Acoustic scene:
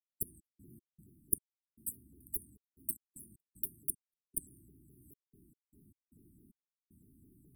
kitchen